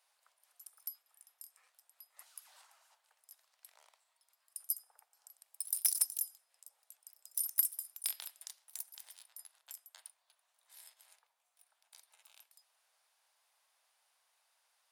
Dog collar: sounds of dog collar while pet a dog
pet, collar, animal, dog